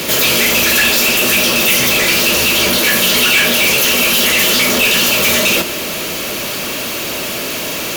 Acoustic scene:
restroom